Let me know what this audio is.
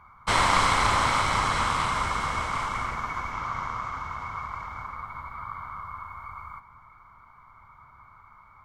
brth sol3 tmty rngsft
Just some examples of processed breaths form pack "whispers, breath, wind". This is a granular timestretched version of the breath_solo3 sample with ringmodulation.
air, breath, granular, noise, processed, ringmodulation, shock, shocked, suspense, tension, wind